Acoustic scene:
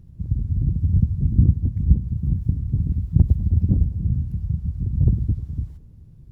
residential area